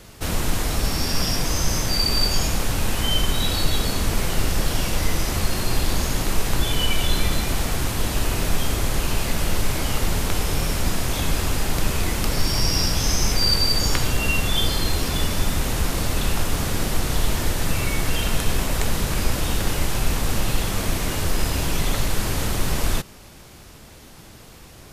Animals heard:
American Robin, Black-throated Green Warbler, Hermit Thrush